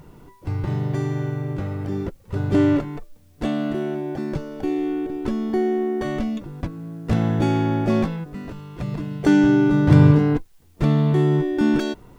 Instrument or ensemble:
acoustic guitar